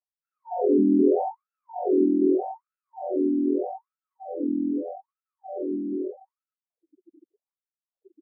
samples in this pack are "percussion"-hits i recorded in a free session, recorded with the built-in mic of the powerbook
piano, string, unprocessed, hit